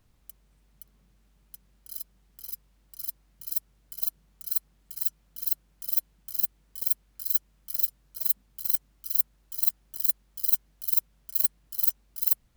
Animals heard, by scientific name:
Metrioptera brachyptera